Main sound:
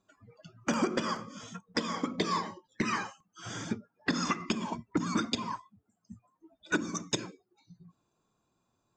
cough